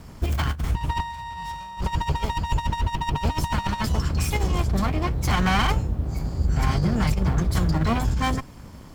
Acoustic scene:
car